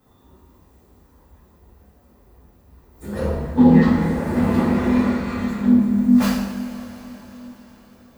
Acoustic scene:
elevator